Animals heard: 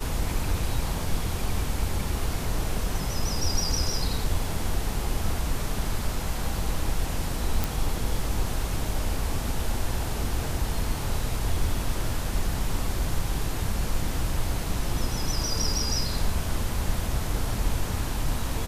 Black-capped Chickadee, Yellow-rumped Warbler